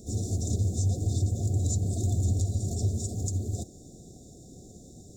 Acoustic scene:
car